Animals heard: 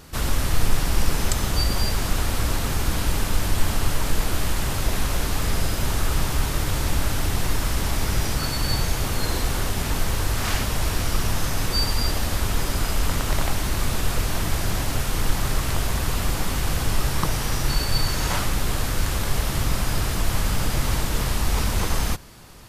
Black-throated Green Warbler